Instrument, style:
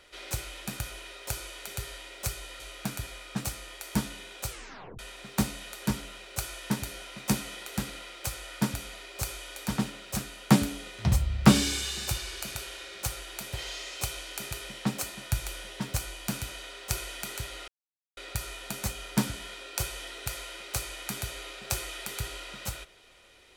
drum kit, jazz